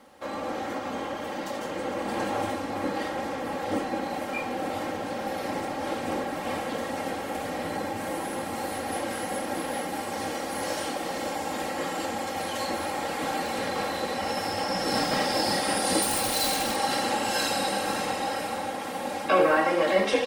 Field recording aboard one of he new Toronto subway trains between St George and Dupont, 30 Apr 2012. Recorded with a H4N with home-made wind screen.
field-recording, canada, subway-train